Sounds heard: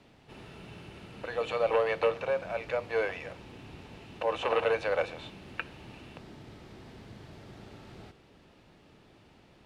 subway and metro and underground, rail transport, vehicle